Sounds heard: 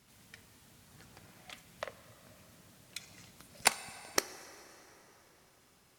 camera, mechanisms